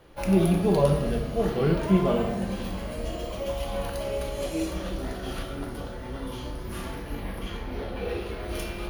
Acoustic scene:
crowded indoor